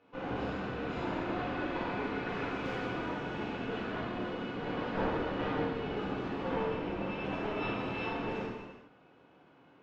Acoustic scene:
subway station